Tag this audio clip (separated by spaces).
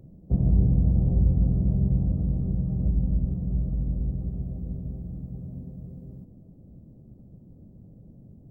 artificial evolving